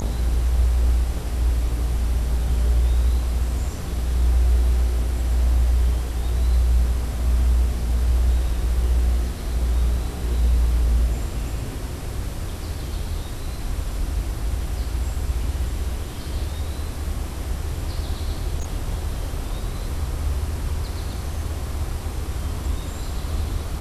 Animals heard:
American Goldfinch